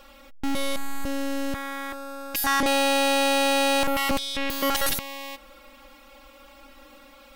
Raw data created in Audacity from an uninstaller!